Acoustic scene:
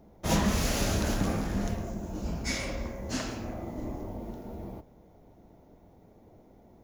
elevator